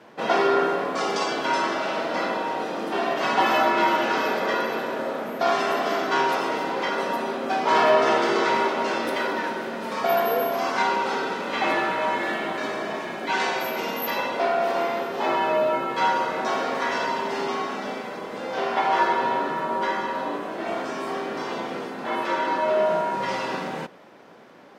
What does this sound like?
20151207 pealing.bells
Pealing bells of Seville's Cathedral, Spanish talk and pedestrian noise in background. Soundman OKM mics into Sony PCM M10
voice, field-recording, city, street, talk, Spain, bells, Spanish, ambiance, church, binaural